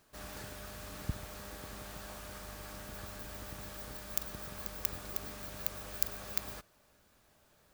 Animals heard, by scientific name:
Poecilimon mytilenensis